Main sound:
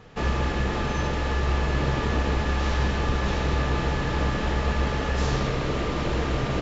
fan